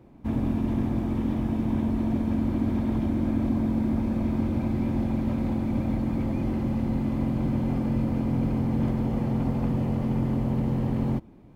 Distant small boat returning to marina
Small distant boat returning to Marina with the sound of wading bird calls and waves hitting the embankment. A man and his dog were on board though I cannot clarify if the dog barked or the man sneezed. Microphone positioned on an embankment in Hamford Water Nature Reserve, Essex, Uk. Recorded with a Zoom H6 MSH-6 stereo mic in winter (January)
outside-ambient, England, curlew, decelerating, waves, Hamfordwater, motor-boat, engine, uk, zoom-h6, stereo, h6, birdsong, Boat, Hamford-water-nature-reserve, msh-6, boat-engine, ambience, estuary, msh6, wading-birds, backwaters, sandpiper, hamford-water, accelerating, estuary-birds, essex, field-recording